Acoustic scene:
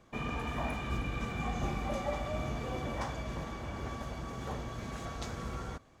subway station